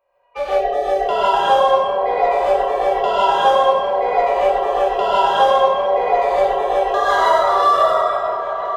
Hype Crowd
Something 2 Get The cROWD HypEd.